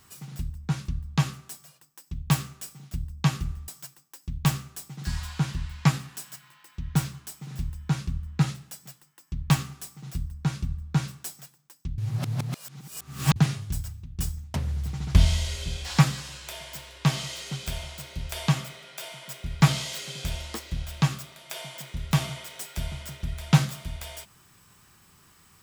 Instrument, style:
drum kit, funk